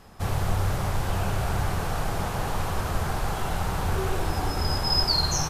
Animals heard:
Black-throated Green Warbler